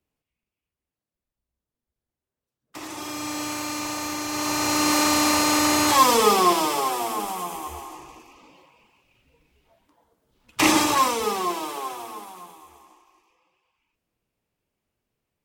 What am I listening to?
Metal Punch 01 Cleaned
robot, motor, machine, pump, spool, hydraulic, robotic, factory, machinery, industrial, mechanical, whir